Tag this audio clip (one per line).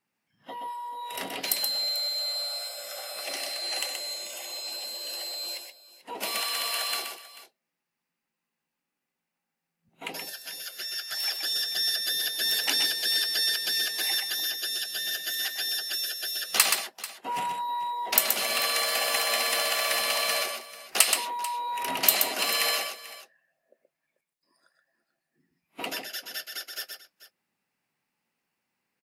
600
color
device
epson
inkjet
noisy
office
old
printer
printing
stylus